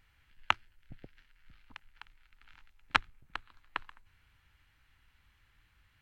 cutting carrot 4
Cutting a carrot with a large cleaver, for variety, as slowly as possible. Recorded with a Cold Gold contact mic into a Zoom H4 recorder.